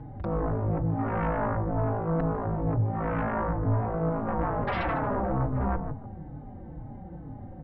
bowed bass-9
I took a viola bow to washburn bass
viola, bass, electric